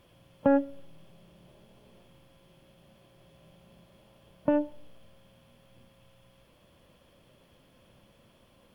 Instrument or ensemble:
electric guitar